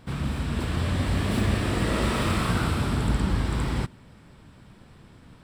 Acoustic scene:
residential area